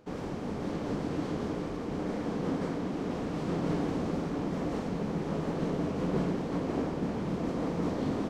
Int subway train
Subway train travels from station to station, the atmosphere inside the car. Metro in Kiev, Ukraine.